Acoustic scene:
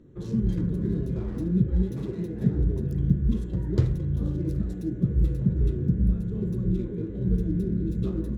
restaurant